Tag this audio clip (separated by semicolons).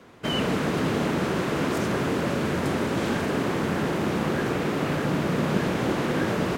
nature; ambient; birdsong; wind; tropical; costa-rica; birds; field-recording; animals; forest; outside